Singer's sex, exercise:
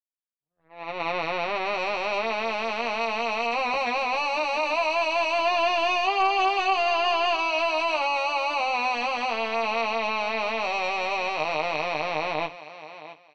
male, scales